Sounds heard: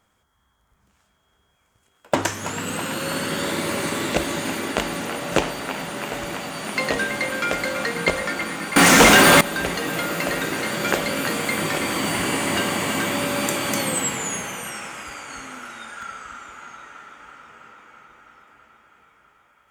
footsteps, phone ringing, vacuum cleaner